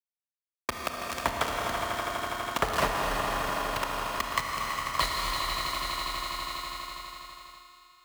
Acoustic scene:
kitchen